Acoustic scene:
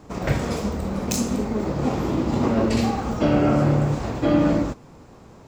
crowded indoor